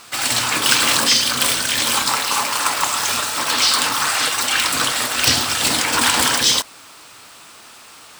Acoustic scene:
kitchen